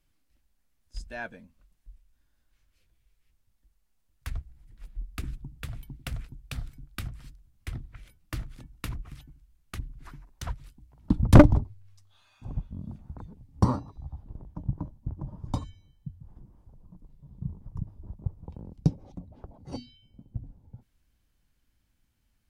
melon-stab-take1
Sounds of a knife stabbing a melon that creates the audio fx of a person being stabbed or attacked with a knife.
knives, stab, sound-effect, fx